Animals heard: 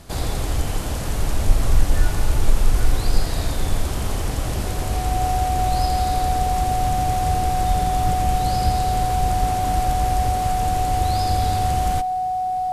Eastern Phoebe